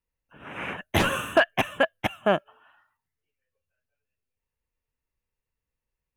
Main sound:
cough